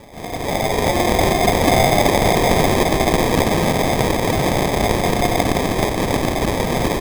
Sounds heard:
applause, human group actions